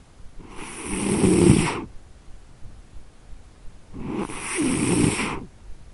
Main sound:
snoring